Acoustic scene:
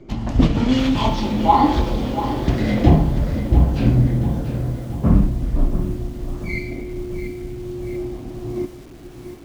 elevator